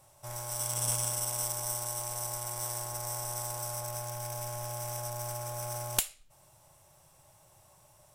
Recorded with a condenser mic, an electric razor.